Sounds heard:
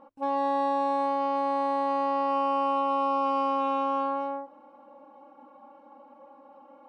wind instrument and woodwind instrument, musical instrument, music